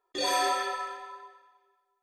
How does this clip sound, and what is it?
Magic spell buff bell sparkle reverb
bell, buff, Magic, reverb, sparkle, spell